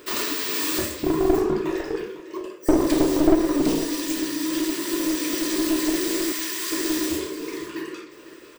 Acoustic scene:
restroom